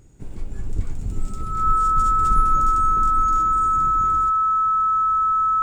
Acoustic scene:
bus